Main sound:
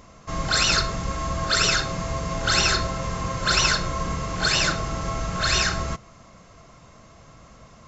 slide rail